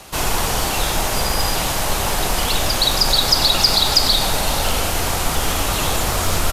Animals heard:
Black-throated Green Warbler, Ovenbird, Red-eyed Vireo